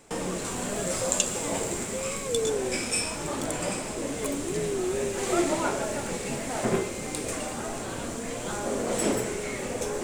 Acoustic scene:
restaurant